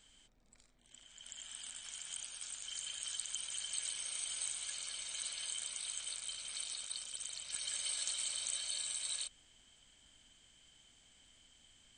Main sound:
rain